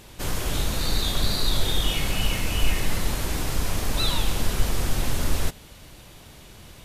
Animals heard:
Red-eyed Vireo, Veery, Yellow-bellied Sapsucker